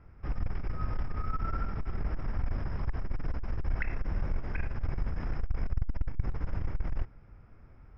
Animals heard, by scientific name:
Leptodactylus podicipinus